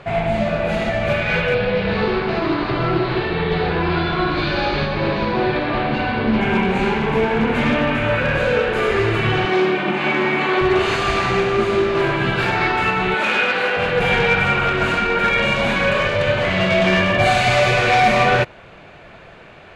South Kensington - Busker in station
london, ambience, soundscape, ambient, city, background-sound, ambiance, general-noise, atmosphere, field-recording